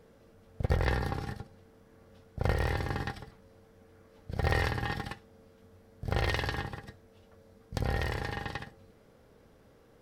rubbing a wooden spoon on a grate
domestic-sounds, grate, wooden